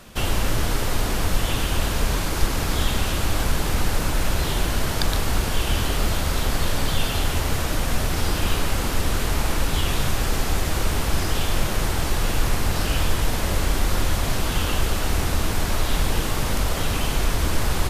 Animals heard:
Ovenbird, Red-eyed Vireo